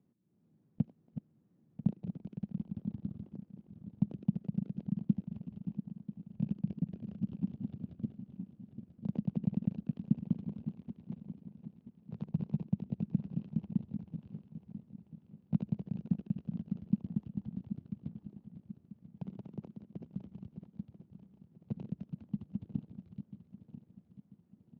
pasoso cucaracha
sound, funny